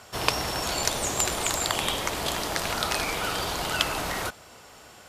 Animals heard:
American Crow, American Robin, Black-throated Green Warbler, Blackburnian Warbler, Red-eyed Vireo